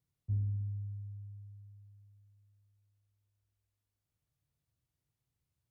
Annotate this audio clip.
Frame drum oneshot RAW 03
Recording of a simple frame drum I had lying around.
Captured using a Rode NT5 microphone and a Zoom H5 recorder.
Edited in Cubase 6.5
Some of the samples turned out pretty noisy, sorry for that.
simple, oneshot, percussion, hit, drum-sample, raw, low, drumhit, world, sample, frame-drum, deep